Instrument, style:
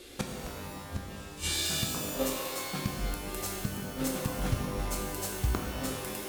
drum kit, jazz